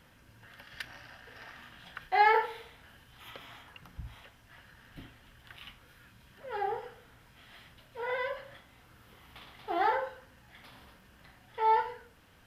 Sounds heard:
crying and sobbing, human voice